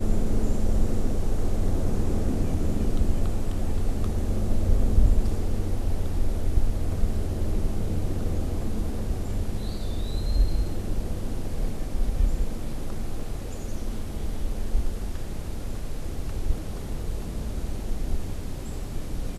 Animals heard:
Eastern Wood-Pewee